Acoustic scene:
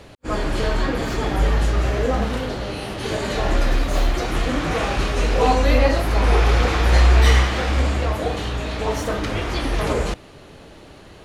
cafe